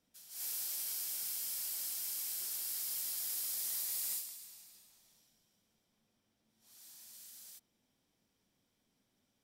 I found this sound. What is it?
Steamer - Mono
Steamer recorded in mono.
Microphone: Rode NTG2